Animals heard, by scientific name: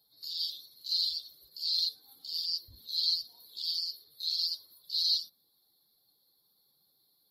Cyclochila australasiae